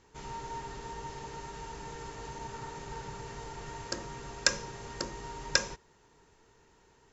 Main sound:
valve